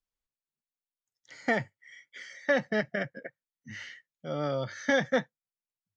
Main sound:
laughter